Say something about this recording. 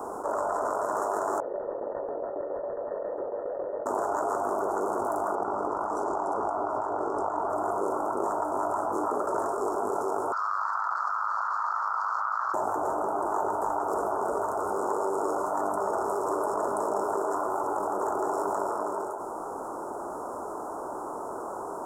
Squeezer Braun sound recorded with Sennheiser MKH 416 and Zoom F8 as recorder.